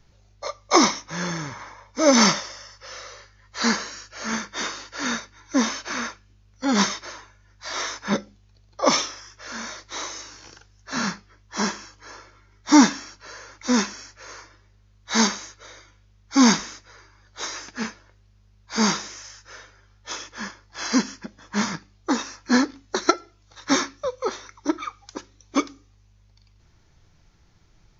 Hard Breathing / Painful
Heavy breathing. Man in pain or with a heart attack.